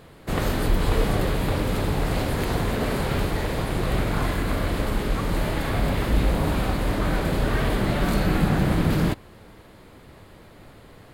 Binaural recording of Hanover railwaystation, but not on a platform. Olympus LS-10 recorder, Soundman OKM II classic microphones (studio version) and A3 adapter.